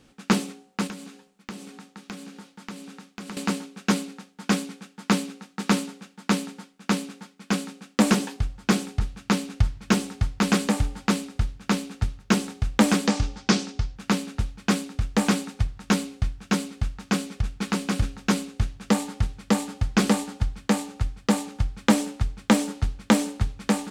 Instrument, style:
drum kit, rock